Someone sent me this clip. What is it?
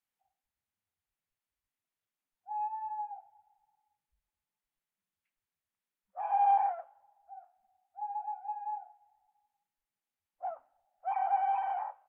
Tawny Owls 3
A stereo field-recording of two male Tawny owls (Strix aluco) hooting, one of which is relatively close mic'd. Rode NT-4+Dead Kitten > FEL battery pre-amp > Zoom H2 line in.
field-recording, hoot, tawny-owl